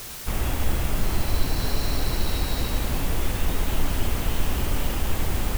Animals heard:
Eastern Wood pewee, Ovenbird, Pine Warbler, Red-breasted Nuthatch